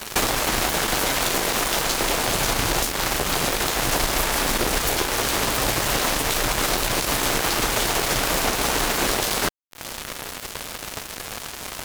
Rain thunder garden
Summer storm, with rain, hail and thunder. Recorded with a Soundfield ST250 a 90º Fig 8 (Blumlein) microphone and Sound Devices 722 recorder
blumlein, ST250, thunder, summer, rain, garden, Soundfield, ambisonic, august, hail